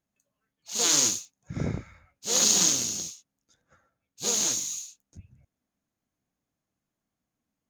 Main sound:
sniff